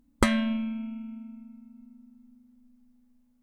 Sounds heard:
dishes and pots and pans, domestic sounds and home sounds